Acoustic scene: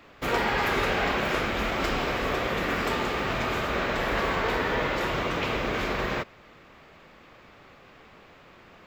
subway station